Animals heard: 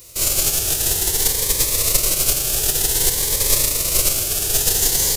Blackburnian Warbler, Golden-crowned Kinglet